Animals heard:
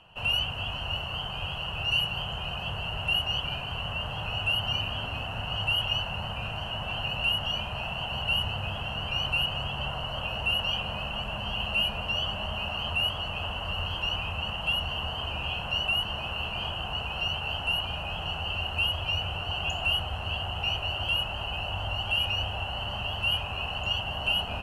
Northern Cardinal